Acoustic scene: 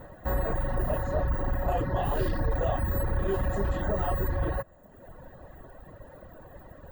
bus